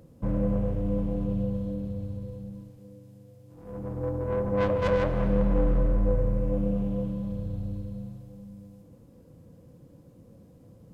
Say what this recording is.
An atmospheric ambience sound, made with modular equipment.